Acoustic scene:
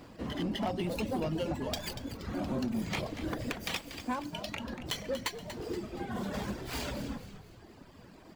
restaurant